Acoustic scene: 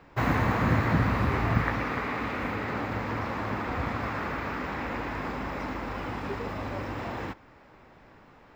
street